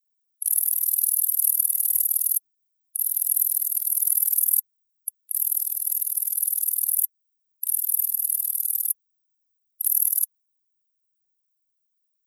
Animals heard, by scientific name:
Tettigonia longispina